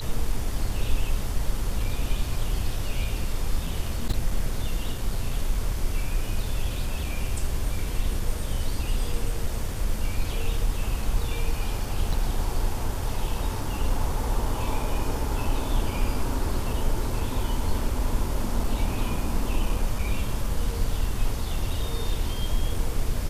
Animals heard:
American Robin, Black-capped Chickadee, Black-throated Green Warbler, Ovenbird, Red-eyed Vireo